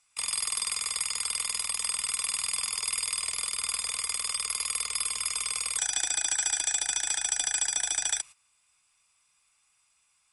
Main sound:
alarm